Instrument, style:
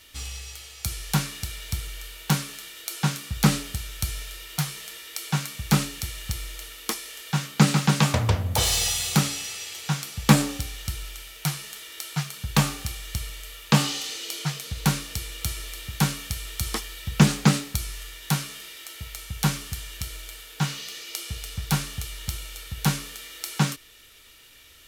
drum kit, rock